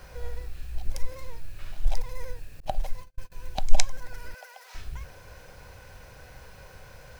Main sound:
mosquito